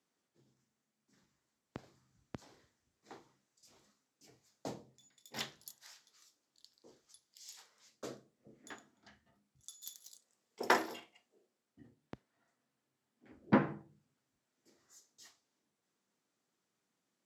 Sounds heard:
footsteps, keychain, wardrobe drawer open close